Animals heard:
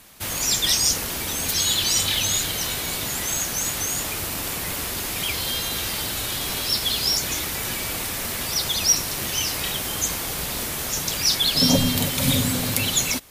Red-cheeked Cordonbleu, Speckled Mousebird